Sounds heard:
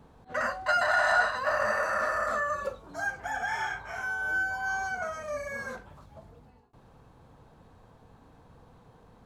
chicken and rooster, fowl, livestock and farm animals and working animals, animal